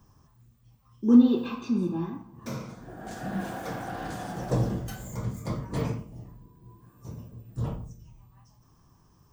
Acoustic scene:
elevator